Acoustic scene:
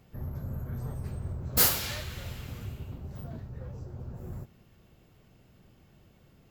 bus